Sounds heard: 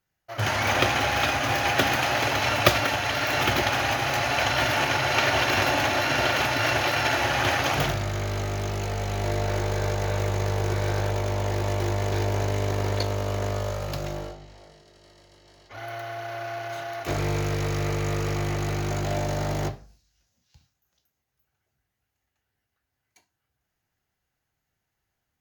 coffee machine